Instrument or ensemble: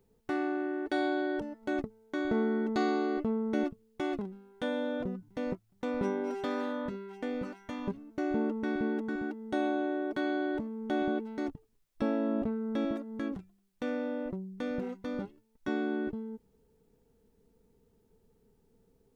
acoustic guitar